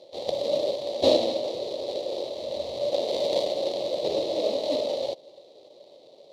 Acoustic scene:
restroom